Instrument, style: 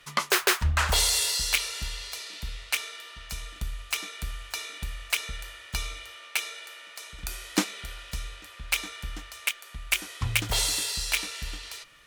drum kit, funk